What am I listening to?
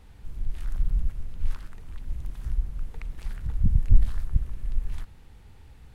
Footsteps on the gravel.